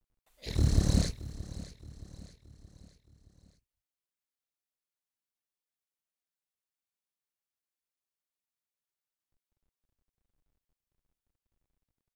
Throat Noise
I recorded a noise I can create with my throat.
awful, dinosaur, dynamic, growl, mic, noise, throaty, wierd, zombie